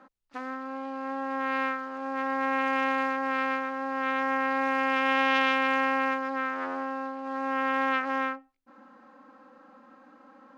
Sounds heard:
trumpet, brass instrument, musical instrument, music